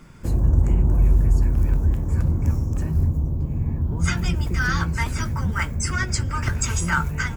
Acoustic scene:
car